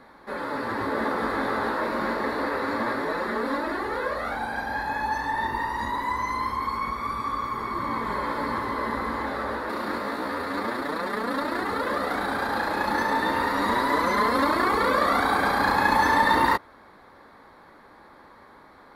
motor caracas
a bus engine recorded at caracas city, process with audition
bus, field-recording, process, engine, street